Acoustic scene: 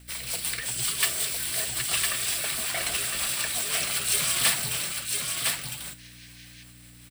kitchen